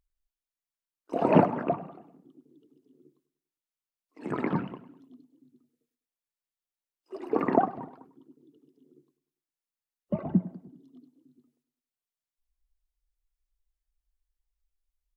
Underwater Movement
These are some hydrophone recordings I made for a game-jam project.
ambience, field-recording, ocean, one-shot, underwater, water